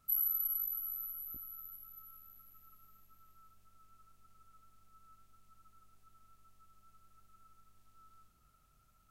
This is a sample from my Q Rack hardware synth. It is part of the "Q multi 011: PadBell" sample pack. The sound is on the key in the name of the file. A soft pad with an initial bell sound to start with.
synth, waldorf, pad, bell, bellpad, multi-sample, electronic